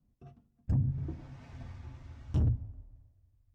This is the result of got from putting my zoom inside a draw and closing it.